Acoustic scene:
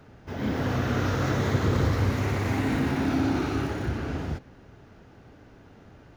street